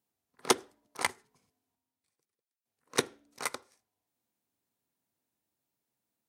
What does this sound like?
Using a stamper.
mail, seal, stamp